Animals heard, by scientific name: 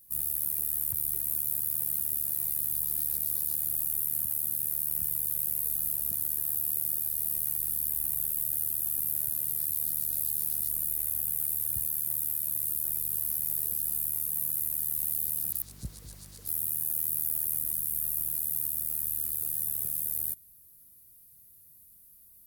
Roeseliana ambitiosa